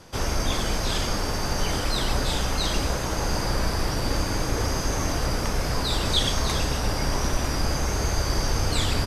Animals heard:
Boat-billed Flycatcher